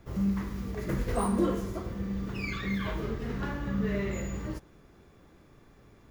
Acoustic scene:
cafe